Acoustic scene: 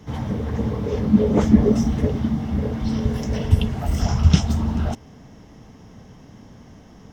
bus